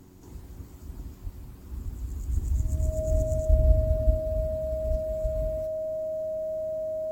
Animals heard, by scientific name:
Pseudochorthippus parallelus